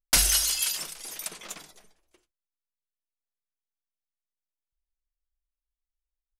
Glass Smash 5
A edited Glass Smash with equalization to give it a "sweetened" sound of the higher end of the acoustic spectrum and low-frequency limited bandpass to give it a "ear-hitting" effect (not clipping)
breakage, broken, edited, glass, glass-shattering, processed, shatter, smash, solid, splinters